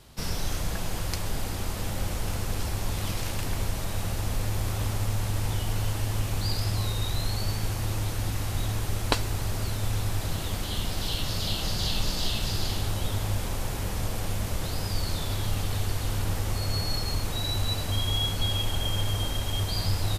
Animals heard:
Black-throated Blue Warbler, Blue-headed Vireo, Eastern Wood pewee, Ovenbird, White-throated Sparrow